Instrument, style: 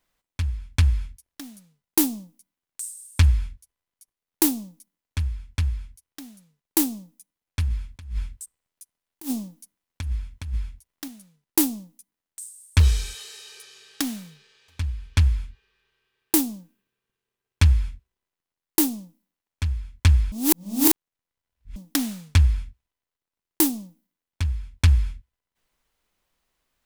drum kit, rock